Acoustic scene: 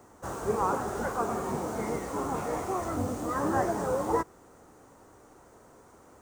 park